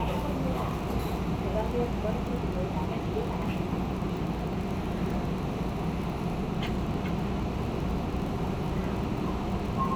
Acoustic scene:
subway